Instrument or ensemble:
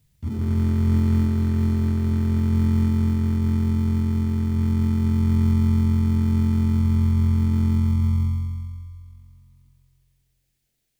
contrabass